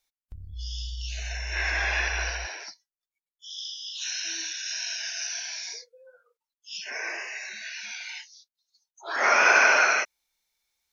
Xenomorph Noise
One of the many sounds I can make, no editing has been done to the sounds.
ish, Sound-Effects